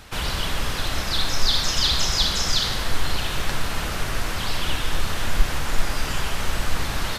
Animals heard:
Ovenbird, Red-eyed Vireo